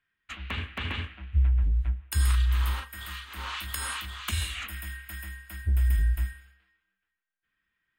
cavatt beat 111 BPM M
A beat to shop up and use in numbers of ways. Loops fine in 111 BPM. Made with my DAW and samples, nothing to original I guess.
break, bass, triangle, beat